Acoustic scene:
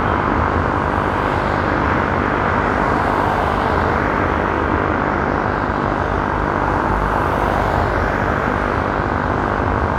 street